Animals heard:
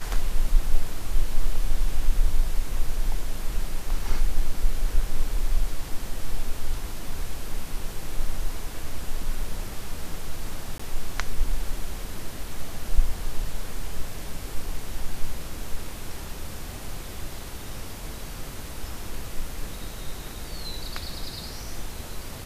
Black-throated Blue Warbler, Winter Wren